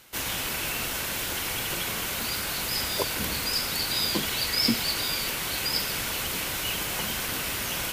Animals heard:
Little Bee-eater